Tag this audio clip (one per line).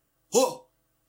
shout
shouting